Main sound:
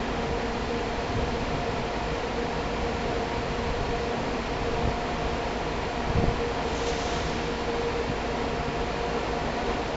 fan